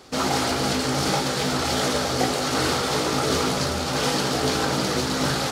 culvert thru manhole cover
Monophonic recording of a storm sewer, heard through a small hole in a manhole cover on the street. Some minor EQ and editing.